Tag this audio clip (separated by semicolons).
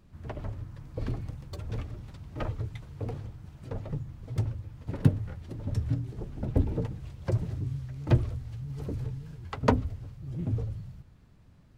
Field-Recording; Footsteps; Planks; Walking-Plank